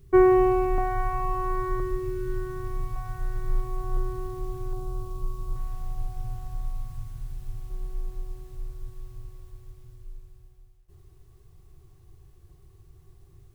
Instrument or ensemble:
grand piano